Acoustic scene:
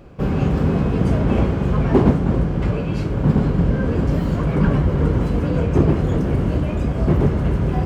subway